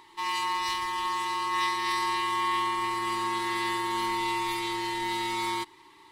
11-3-08 Maunalua Bay Thunderbolt 1000T(super-high)
Monday, November 3rd, 2008. 11:45am. Civil Defense monthly test of a Federal Signal 1000T (3-phase, 5/6 port ratio, "super-high" chopper voltage tap). This siren is located at the intersection of Keahole St. and Kalanianaole Hwy. I was at about 50ft away from it. Used an Edirol R-09(AGC off, LOW CUT on, MIC GAIN low, INPUT LEVEL 22-30) + Sound Professionals SP-TFB-2 Binaurals. Slight clipping: this siren was hard to record. You can also hear the supercharger pretty good as well. This 1000T is the one of the highest pitched ones on the island of Oahu. Sounds like it's gonna explode.
1000t, air, binaural, civil, defense, disaster, emergency, federal, hawaii, honolulu, outdoor, raid, signal, siren, thunderbolt, tornado